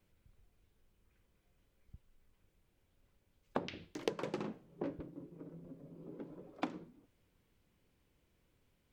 This is of a person hitting a single ball on a pool/snooker/billiards table with their wooden cue and the sound it makes when the two balls collide.